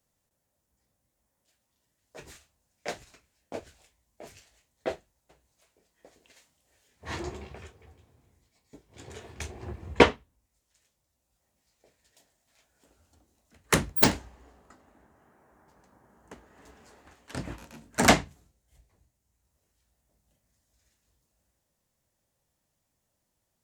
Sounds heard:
footsteps, wardrobe drawer open close, window open close